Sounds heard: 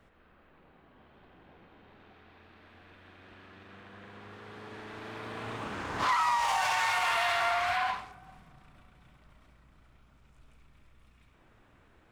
engine, car, motor vehicle (road), vehicle